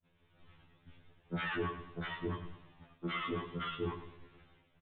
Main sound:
cough